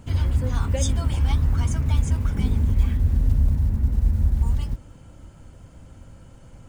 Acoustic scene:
car